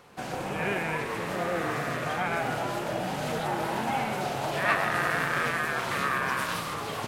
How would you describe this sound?
Zombie Shuffle
Crowd of people shuffling from behind the recorder to the front - concrete floor - feet shuffling - groaning noises.
Recorded at Melbourne Docklands Studios
4CH Surround Zoom H2N
Thanks <<<<<
Mark Edwards
Greenside Productions